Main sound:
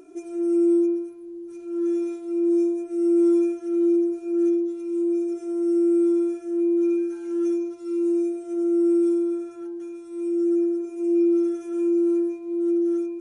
singing